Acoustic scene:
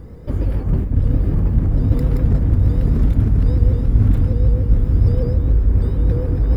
car